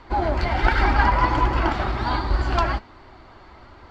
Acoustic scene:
park